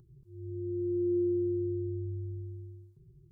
slobber bob F
Multisamples created with Adsynth additive synthesis. Lots of harmonics. File name indicates frequency. F
bass, metallic, additive, synthesis